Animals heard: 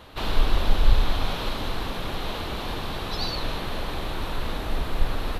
Hawaii Amakihi